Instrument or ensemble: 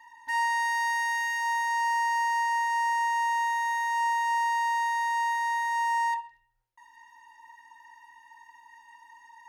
tenor saxophone